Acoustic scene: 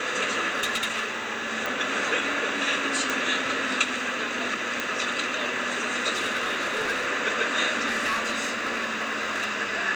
bus